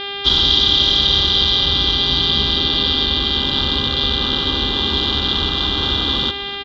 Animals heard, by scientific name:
Neotibicen lyricen